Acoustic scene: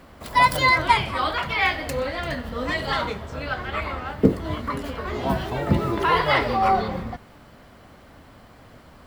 park